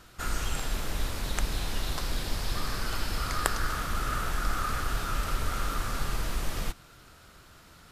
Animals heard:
American Crow, Blackburnian Warbler, Ovenbird, Pine Warbler, Red-eyed Vireo